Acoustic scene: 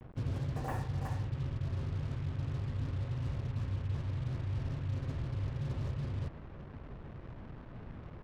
restaurant